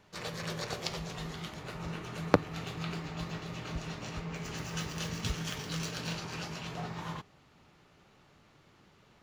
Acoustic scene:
restroom